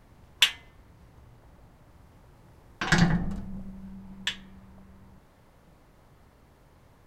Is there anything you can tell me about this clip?
A metal gate latch opening then the gate closing afterwards.